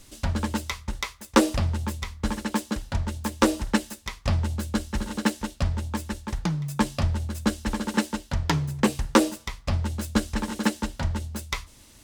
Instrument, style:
drum kit, latin